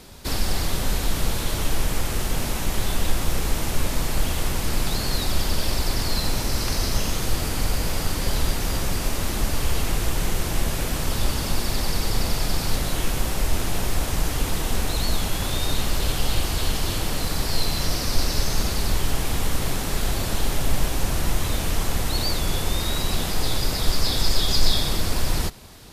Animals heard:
Black-throated Blue Warbler, Dark-eyed Junco, Eastern Wood pewee, Ovenbird